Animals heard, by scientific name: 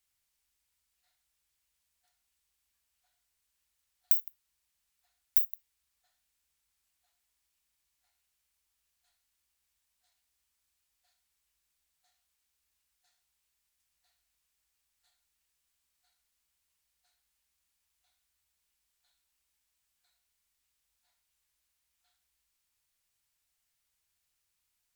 Isophya lemnotica